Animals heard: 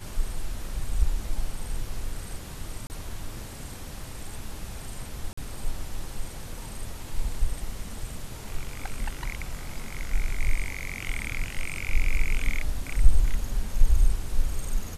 Garganey